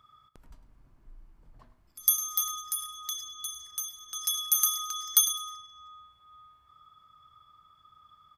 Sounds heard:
bell